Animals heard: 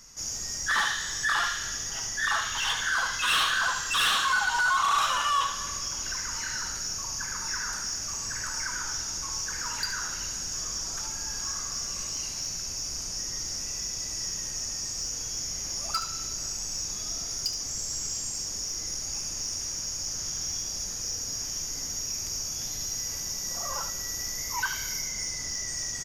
Black-faced Antthrush, Mealy Parrot, Rufous-fronted Antthrush, Thrush-like Wren, White-rumped Sirystes